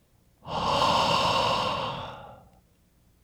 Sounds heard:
breathing, respiratory sounds